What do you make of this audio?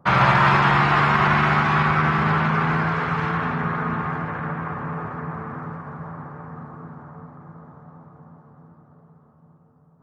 electronic riser mono
Electronic Riser, made by pitch bending guitar.